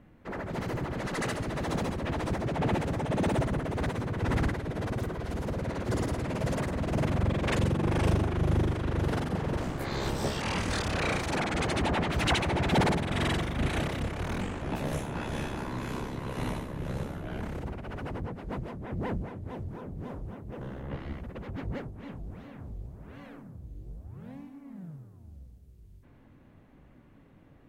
Oscillating Malfunction
Oscillating female voice, made in Fruityloops.